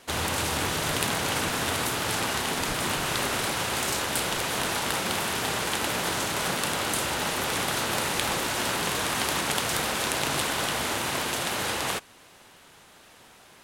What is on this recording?
rainy day in são paulo (brazil)
Recording of a light rain on the suburbs of a big city.
Recorded with the Zoom H4n in-built stereo mics, from a window.
Rain drops on concrete ceilings, roofs and asphalt; distant traffic sounds.
ambience, drops, field-recording, pouring, rain, rainy, stereo, urban, weather